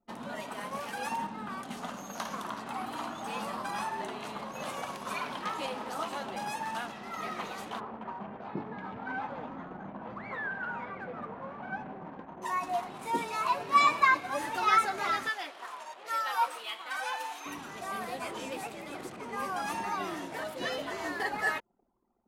PLAYGROUND GANDIA SPAIN BEHIND GAMES
Recording a small playground with children and their parents in an autumn afternoon in Gandia Spain
Play, Children, Park, Parents, Playing, Spain, Playground, Gandia